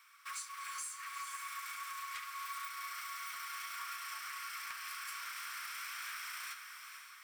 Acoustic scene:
subway